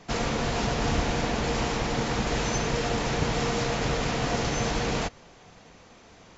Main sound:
fan